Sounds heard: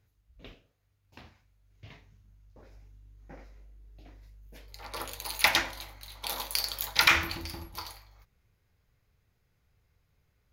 footsteps, keychain